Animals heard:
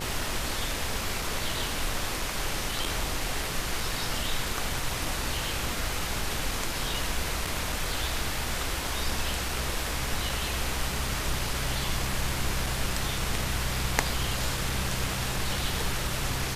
Red-eyed Vireo